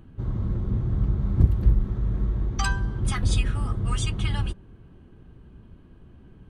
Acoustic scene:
car